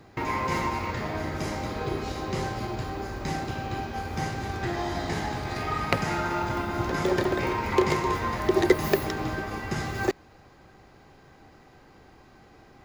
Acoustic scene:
cafe